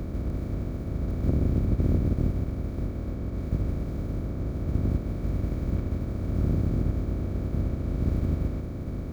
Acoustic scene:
residential area